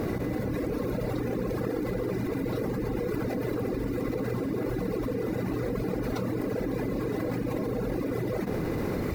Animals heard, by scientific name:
Isophya modestior